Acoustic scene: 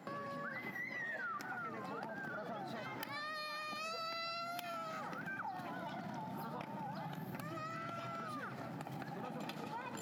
park